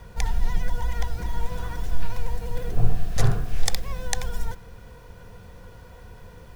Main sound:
mosquito